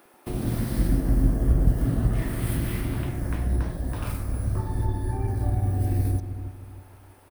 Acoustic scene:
elevator